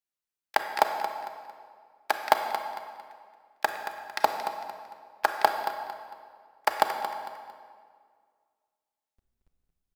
button press plastic alarm clock
press, alarm, clock, plastic, button